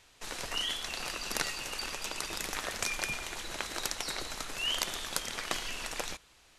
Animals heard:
Apapane, Iiwi